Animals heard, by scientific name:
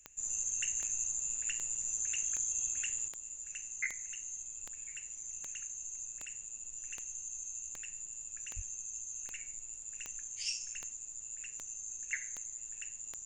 Dendropsophus minutus, Leptodactylus podicipinus, Pithecopus azureus